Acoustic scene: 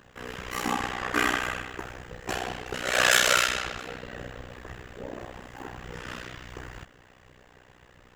restaurant